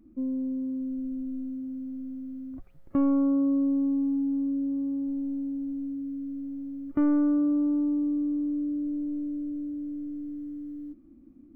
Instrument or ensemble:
electric guitar